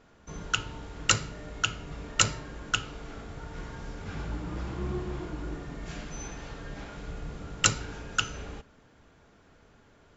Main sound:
valve